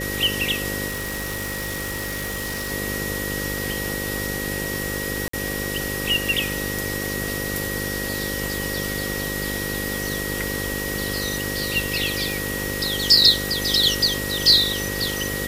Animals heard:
Common Bulbul, Pale White-eye